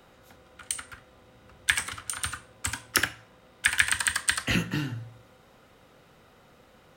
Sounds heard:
keyboard typing